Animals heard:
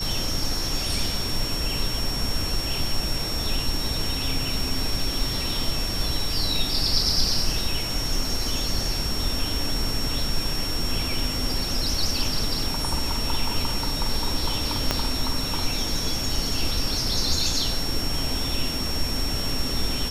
Black-throated Blue Warbler, Chestnut-sided Warbler, Ovenbird, Red-eyed Vireo, Yellow-bellied Sapsucker